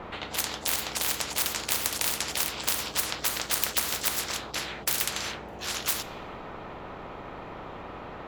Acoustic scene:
restroom